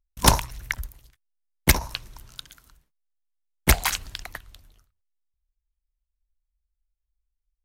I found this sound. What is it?
Meat drop
blood, gore, hit, hurt, meat